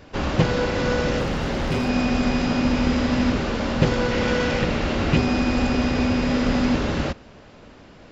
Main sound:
slide rail